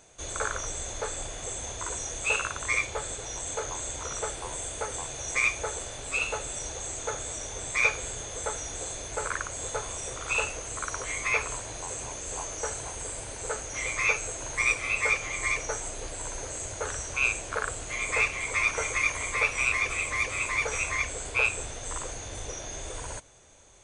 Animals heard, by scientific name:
Boana albomarginata, Boana faber, Phyllomedusa distincta